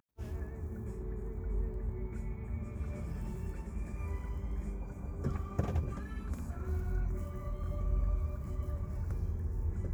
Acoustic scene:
car